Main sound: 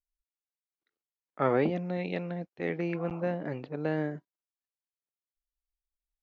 sigh